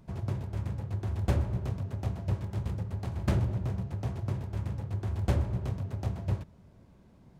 Taiko Drumloop 002 [With Ending] (120)
Taiko Drumloop 002 [With Ending] (120bpm)
120-bpm, action-percussion, cinematic-percussion, drums, hollywood, loop, percussion-loop, rhythmic, taiko